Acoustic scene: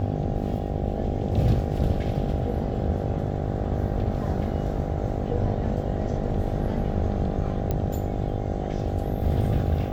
bus